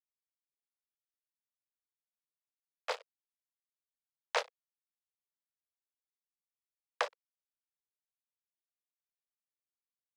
Banging Wall
Just some light hits on doors and walls.